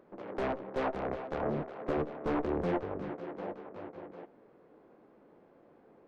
80 bpm Bassy Sound. Dubstep or Dnb, heavily processed. Made in Absynth 5 with the builtin Recorder
80, bass, bpm, electronic, loop, n, processed